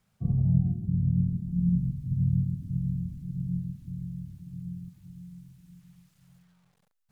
BS Wobble 7
metallic effects using a bench vise fixed sawblade and some tools to hit, bend, manipulate.